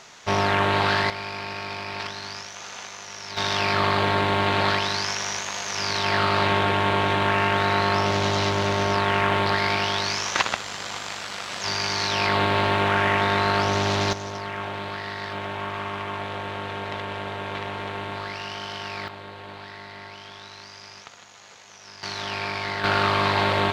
Longwave Radio Tuning
A dual mono recording of a longwave tuner.
mono, noise, static, tuning, off-station, tuner, radio